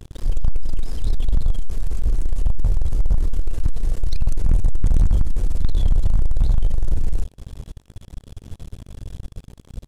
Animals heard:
Hawaii Amakihi